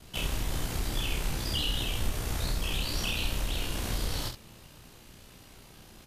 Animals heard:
Ovenbird, Red-eyed Vireo